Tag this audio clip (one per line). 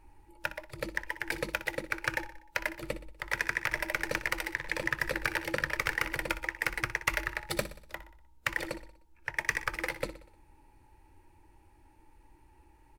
mechanical
type
keystroke